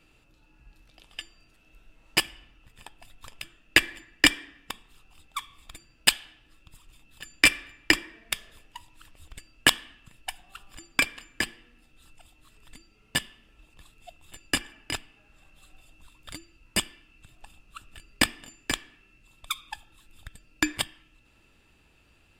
A rhythmic pattern produce by a bottle and lovely accompanist, bottle top.